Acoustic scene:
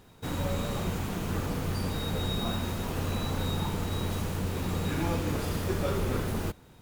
subway station